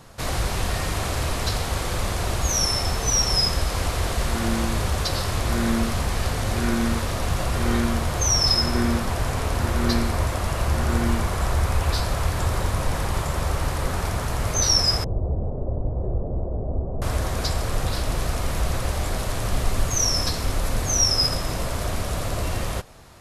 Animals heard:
Red-winged Blackbird